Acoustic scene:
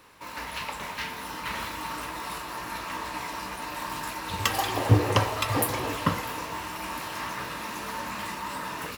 restroom